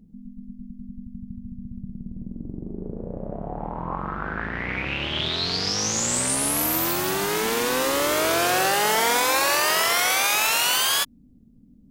Riser Pitched 05
Riser made with Massive in Reaper. Eight bars long.